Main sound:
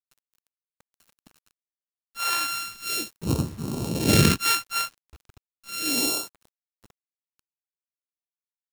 sniff